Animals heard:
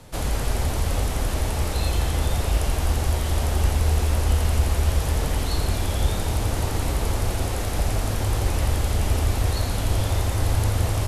Eastern Wood-Pewee